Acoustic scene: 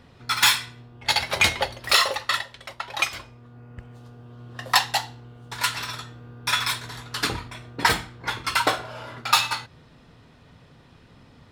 kitchen